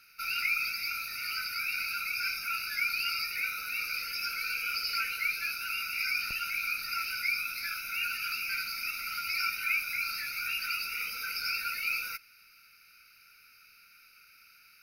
COQUIES EN CAYEY
coquies en mi casa
field-recordin, Purto, Rico